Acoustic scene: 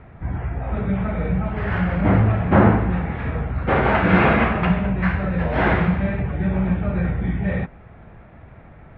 restaurant